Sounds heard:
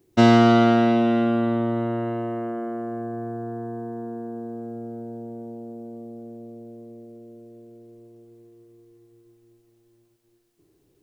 keyboard (musical), musical instrument, music